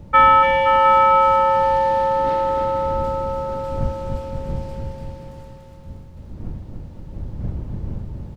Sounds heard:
percussion, musical instrument, music